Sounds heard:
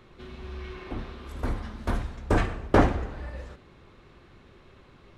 hammer, tools